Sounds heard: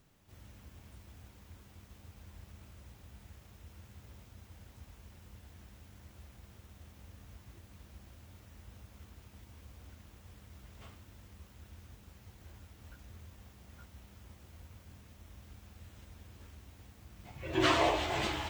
toilet flushing